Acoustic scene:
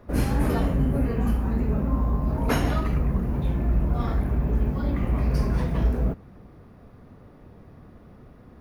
restaurant